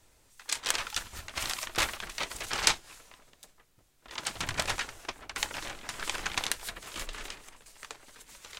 Playing with a map
Opening (or attempting to open) a map and find something on it.
Recorded for the visual novel, "The Pizza Delivery Boy Who Saved the World".